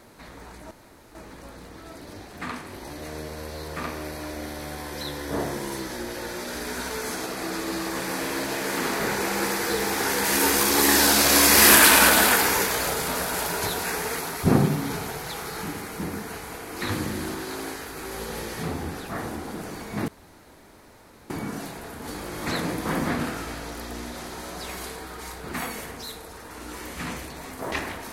early morning passerby medina marrakesh
This recording was made in Medina, Marrakesh in February 2014.
Binaural Microphone recording.
Early, Marrakesh, Medina, morning, passerby